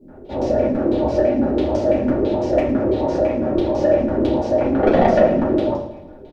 Some quiet gurgling/bubbling/other words here. How do I description please help. Not sure why this one is so noisy.